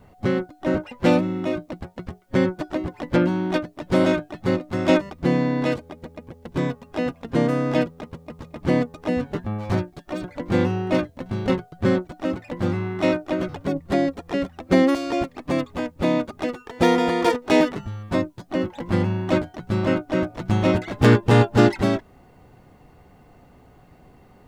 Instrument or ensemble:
acoustic guitar